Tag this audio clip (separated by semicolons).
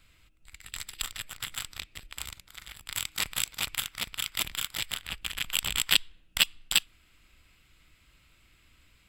MTC500-M002-s13; glass